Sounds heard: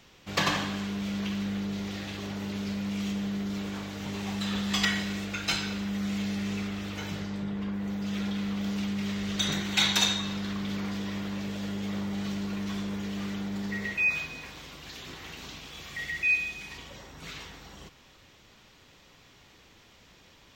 cutlery dishes, microwave, running water